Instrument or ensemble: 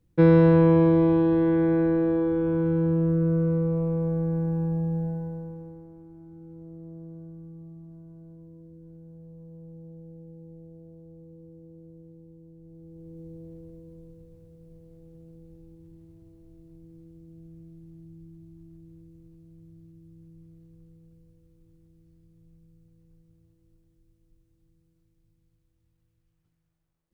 grand piano